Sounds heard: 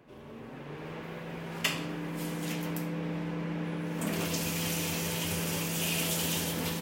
microwave, running water